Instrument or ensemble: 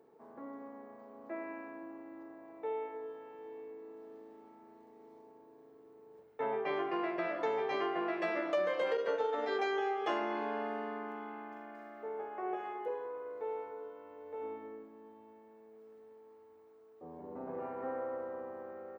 solo piano